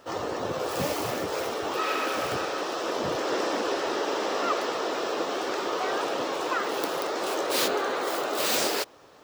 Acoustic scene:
residential area